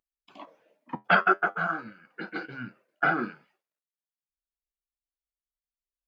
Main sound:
throat clearing